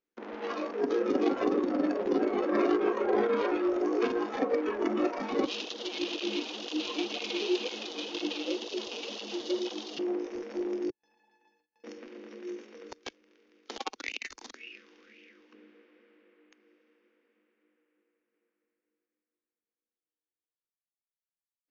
Distorted Elemnts 04
various recordings and soundfiles -> distorted -> ableton corpus -> amp
amp, corpus, distorted